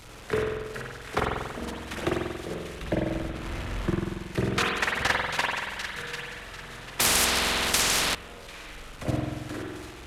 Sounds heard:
door open close, footsteps